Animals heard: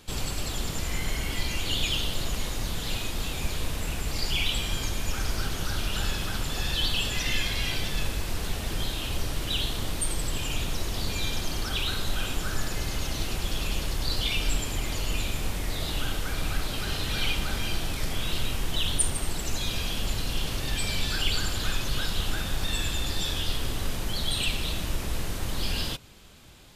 American Crow, Blue Jay, Chipping Sparrow, Ovenbird, Red-eyed Vireo, Rose-breasted Grosbeak, Unknown